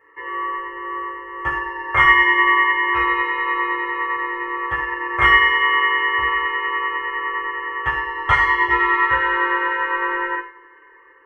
Pentatonic Singing Bowl Scale Demo
A demo of the pentatonic-scale set of singing bowls whose samples are contained elsewhere in this sample pack. Demo is performed and recorded by myself, as are all the other samples in this pack.
The basic scale is demonstrated at a few speeds, and various 'intervals' (seconds, thirds, fourths) are also demonstrated.
Lastly, various patterns/rhythms are demonstrated.
Scale was assembled by myself with old 'cup thado' Himalayan singing bowls in my collection.
music, sacred, tibetan, pentatonic, singing-bowl, bowl, meditation, demonstration